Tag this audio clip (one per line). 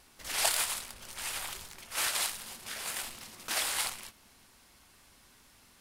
fall
leaves
trees